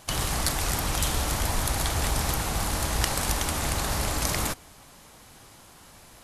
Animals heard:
Red-eyed Vireo